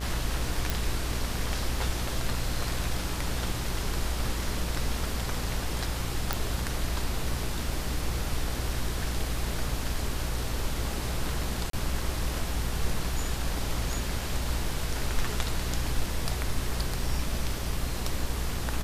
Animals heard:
Black-throated Green Warbler